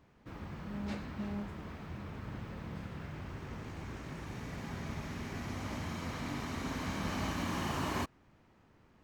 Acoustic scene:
street